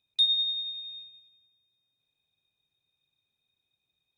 Richcraft - chime 4 20181219
I struck a single rod from one of my wind chimes with a wood stick.
ding, bell, tone, chime, singlenote